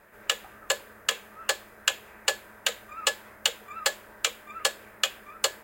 Käkikello, kello, tikitys / Old cuckoo clock in a room, ticking, squeaks
Vanha käkikello, kello käy, tikittää huoneessa, kellon vinkuvää käyntiä, vinkaisuja.
Paikka/Place: Suomi / Finland / Nummela
Aika/Date: 01.01.1992